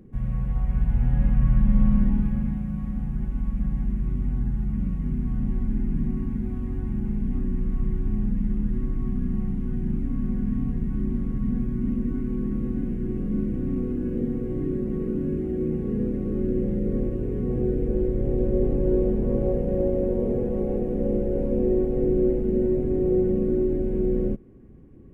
A sound to use for background sound - music or meditation. I made this with FL Studio.
ambient, atmosphere, ambiance, background, background-sound, meditate, soundscape